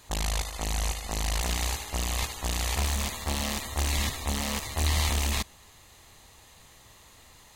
90 Nuclear Atomik Pad 02
standard lofi hiphop pad